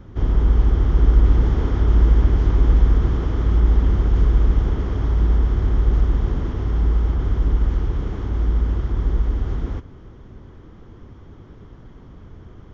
One of a series I recorded for use in videao soundtacks.